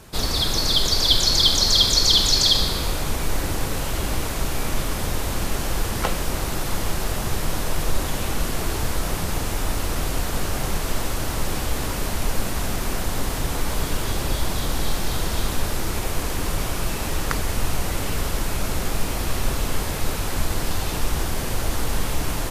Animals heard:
Ovenbird